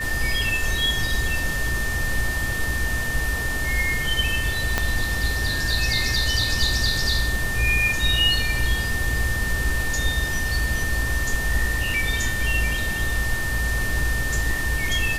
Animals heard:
Hermit Thrush, Ovenbird